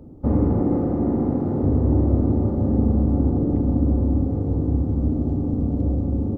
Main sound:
piano